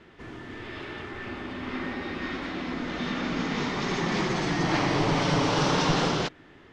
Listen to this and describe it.
avvvviiiiooonnnn fiiiiiuuushhhhh!!
Hear the sound of the plane on Delta del Llobregat. Recorded with a Zoom H1 recorder.
aeroport, airport, avion, Llobregat, plane, sonido